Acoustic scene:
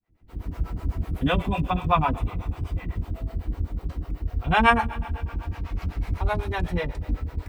car